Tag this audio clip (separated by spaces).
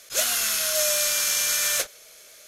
drill machine motor